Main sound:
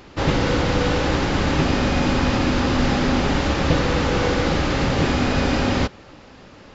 slide rail